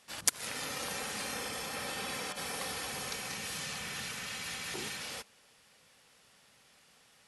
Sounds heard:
fire